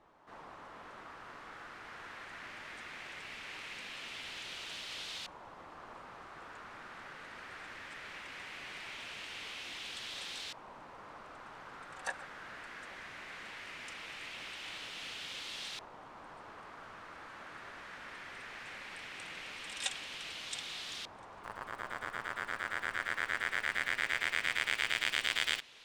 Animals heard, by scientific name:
Poecilimon hoelzeli